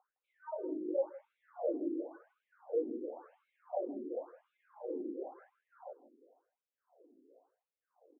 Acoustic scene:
subway